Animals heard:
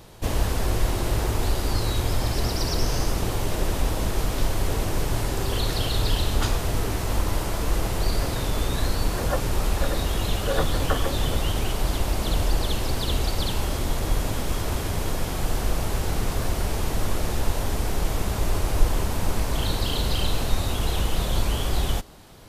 Black-throated Blue Warbler, Eastern Wood pewee, Mourning Warbler, Ovenbird, Purple Finch